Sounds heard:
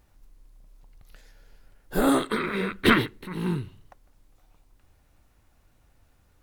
cough, respiratory sounds